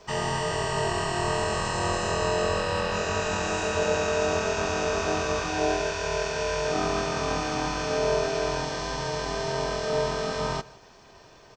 Dark ambient drone created from abstract wallpaper using SonicPhoto Gold.
ambient, atmosphere, drone, img2snd, dark, sonification